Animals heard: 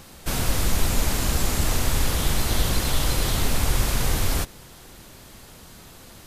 Blackburnian Warbler, Ovenbird